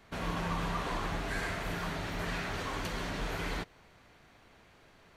A field recording then from my balcony during the thali banging and clapping that happened in Mumbai during the Janata curfew due to the corona virus.
Metallic, lockdown, curfew, bells